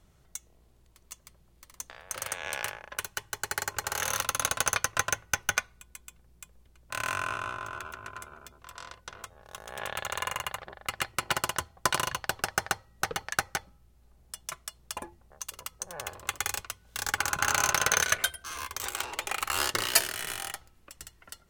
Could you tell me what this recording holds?
Squeaky Chair 01B
Close-mic of a super squeaky office chair. This version is slow creaks with more spring noises.
Earthworks TC25 > Marantz PMD661
squeak, groan, popping, pops, creak, snap